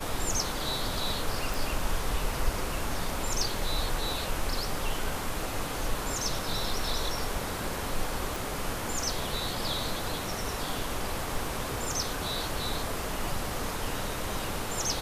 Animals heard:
Dusky Flycatcher, Green-tailed Towhee, Mountain Chickadee